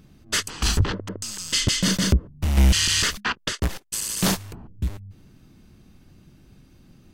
One in a series of 4-bar 100 BPM glitchy drum loops. Created with some old drum machine sounds and some Audio Damage effects.
100-bpm, 4-bar, bass, beat, digital, drum, glitch, loop, snare, sound-design